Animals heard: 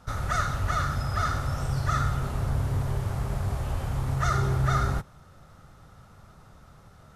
American Crow